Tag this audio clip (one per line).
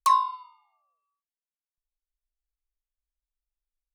Percussion
Abstract
Short
Agogo
Oneshot